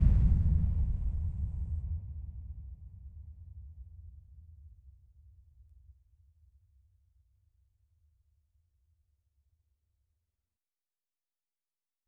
explosion main 2
Search with a browser this phrase: convert newlines to spaces, in order you insert correctly your tags.
I used one original file and two more bass versions, 3 semitones and 12 semitones lower, and I mixed the files on WaveLab allowing digital distortion via the use of MultiBand Compressor > merge all sub-bands into the full spectrum band (do not have lo, mid, hi but instead have all) > Compressor Classic > Soft Clip on and make the sound 0.7 dB louder before rendering.
note: I am a physicalist
The supernatural is not only unknowable and unlearnable, but it is also scientifically non-hypothesizable, because it is not a manifestation of logical procedurality, i.e., it has no ontological foundation/ characteristics of identity/ existence. Supernaturalists describe events as an observer (empiricist-supernaturalist) would see them and not the axiomatic/ logical foundations of any substantiality.
artillery, bang, big-gun, blast, blowing-up, bomb, bombard, boom, cannon, carronade, culverin, detonation, discharge, eruption, explosion, explosive, falconet, field-gun, howitzer, ignition, Long-Tom, mortar, mounted-gun, ordnance, pom-pom, rumble, serpentine, wham